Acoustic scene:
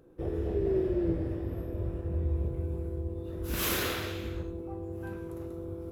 bus